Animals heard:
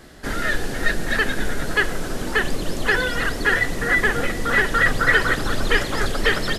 Erckel's Francolin, Hawaii Amakihi